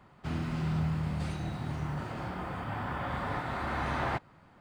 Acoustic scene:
street